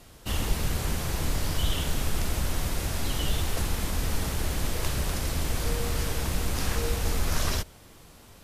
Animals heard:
Mourning Dove, Red-eyed Vireo